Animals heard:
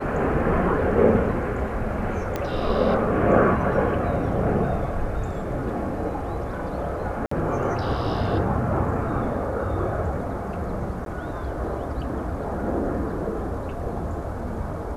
American Goldfinch, Blue Jay, Northern Cardinal, Pileated Woodpecker, Red-winged Blackbird